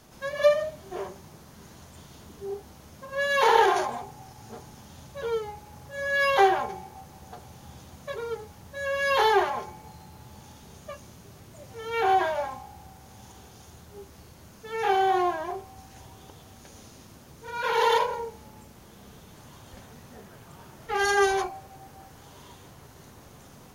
Swing2short RustyResonance AlumSpringPark Nov2011
A recording of swinging on a swing set with beautifully rusted joints. The resonances from all the squeaking as you swing creates some great resonant moments. Recorded with my phone.